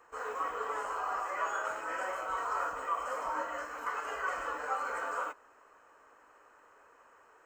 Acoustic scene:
cafe